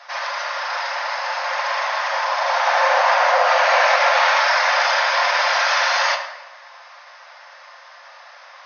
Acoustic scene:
street